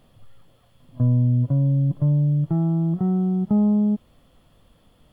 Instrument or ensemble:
electric guitar